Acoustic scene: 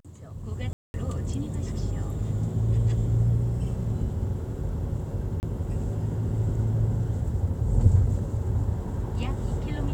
car